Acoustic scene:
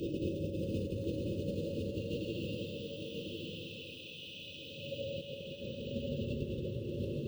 bus